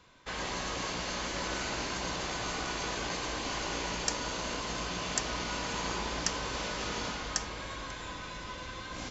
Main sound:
valve